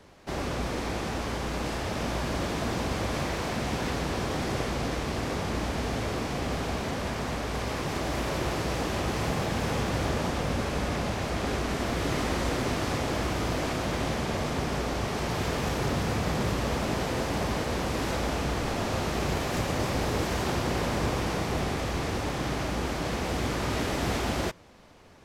waves beach medium5 from balcony or heavy tropical storm
waves beach medium from balcony or heavy tropical storm
medium, storm, tropical, balcony, beach, waves